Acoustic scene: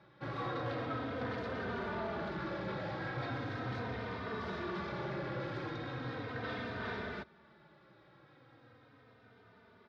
subway station